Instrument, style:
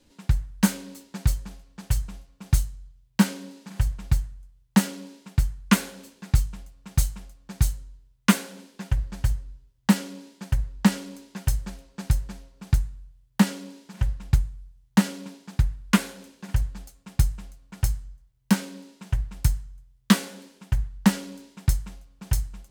drum kit, hiphop